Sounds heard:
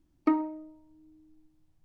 bowed string instrument, musical instrument, music